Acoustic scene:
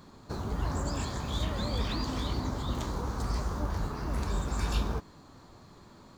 park